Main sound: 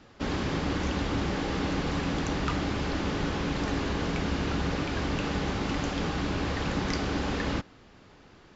pump